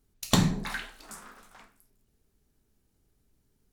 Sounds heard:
splash and splatter, liquid